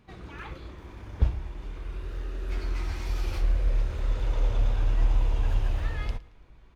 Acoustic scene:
residential area